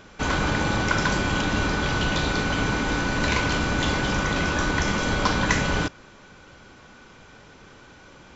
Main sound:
pump